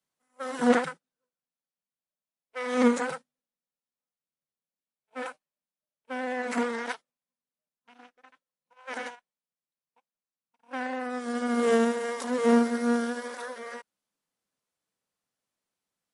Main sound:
insect buzz